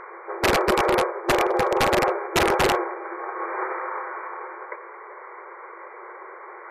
Kitchen Battle Drum Fantasy Mastered 200616 0007 01
Kitchen Battle Drum Fantasy Mastered
Recorded Tascam DR-05X
Edited: Adobe + FXs + Mastered
Fantasy, Room, Room-Recording, Mastered, Drum, Battle, Drums, Kitchen